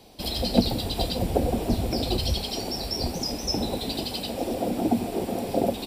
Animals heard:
Brown Woodland-Warbler